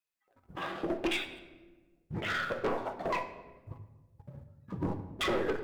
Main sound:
cough